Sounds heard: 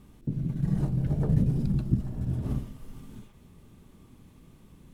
sliding door, door, domestic sounds and home sounds